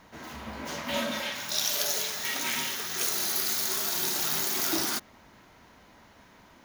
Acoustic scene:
restroom